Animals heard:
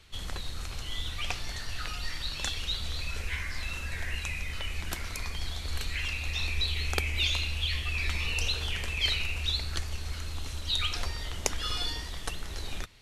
Apapane, Chinese Hwamei, Hawaii Amakihi, Iiwi